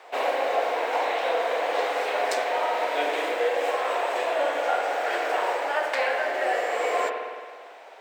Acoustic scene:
subway station